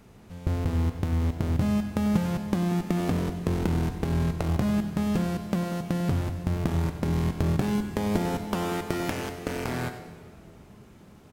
Dirty Evolver 160bpm
What a nasty, dirty little lead synth line!
Distortion, Evolving, Nasty, Resonance, TB303